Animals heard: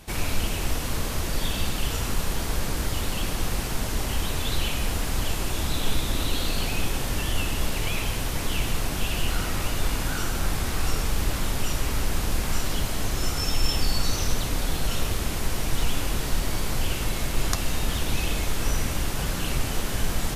American Crow, Black-throated Blue Warbler, Black-throated Green Warbler, Red-eyed Vireo, Rose-breasted Grosbeak, Unknown Mammal